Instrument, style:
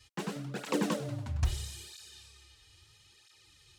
drum kit, soul